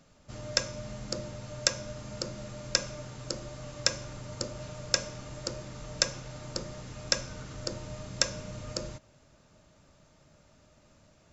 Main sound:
valve